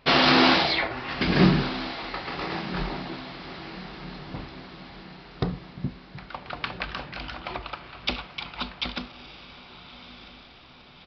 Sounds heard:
keyboard typing, vacuum cleaner